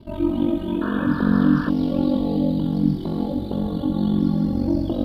Light Pad 2
2/15 in the light pads collection. This pad features a deep, resonant frequency behind a slow trance-esque melody and a recording of birds.
bass, heavenly, light-pad, nature, pad, resonant